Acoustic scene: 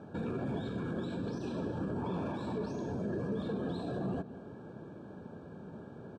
residential area